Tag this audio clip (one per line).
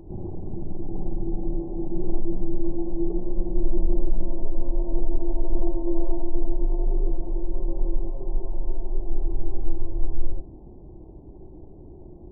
ambience
ambient
atmosphere
claustrophobic
cold
communication
cosmic
drone
field-recording
hyperdrive
hyperspace
industrial
interior
interstellar
radio
sci-fi
soundscape
space
spaceship
transmission
vessel